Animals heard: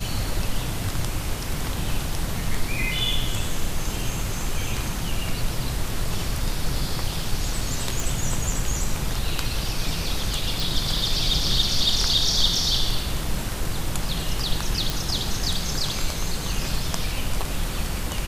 Black-and-white Warbler, Ovenbird, Wood Thrush